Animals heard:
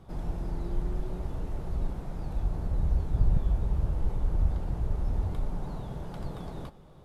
Red-winged Blackbird